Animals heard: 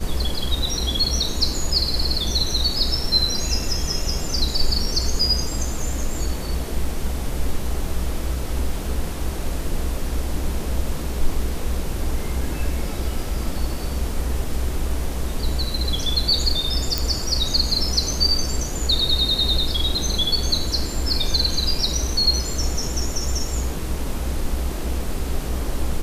Black-throated Green Warbler, Hermit Thrush, Winter Wren